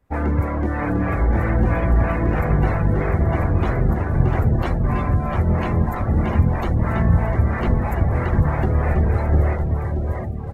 Fresh from my Zoom R8 to you. Hard Rock Loop 120 BPM key of E.